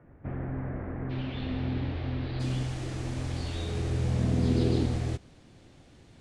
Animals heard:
Red-eyed Vireo